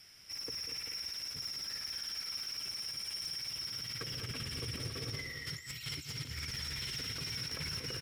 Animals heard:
African Bare-eyed Thrush